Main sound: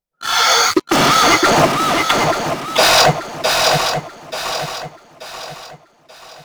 cough